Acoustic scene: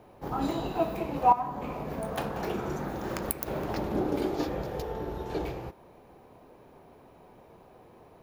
elevator